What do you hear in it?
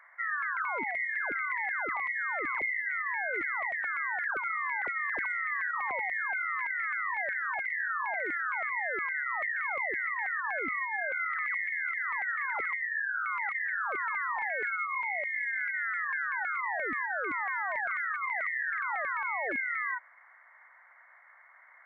testing new generator. this one seems to imitate geomagmetic whistlers.